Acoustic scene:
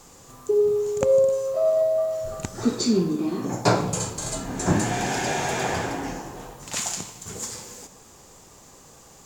elevator